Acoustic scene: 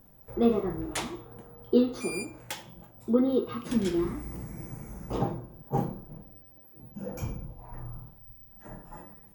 elevator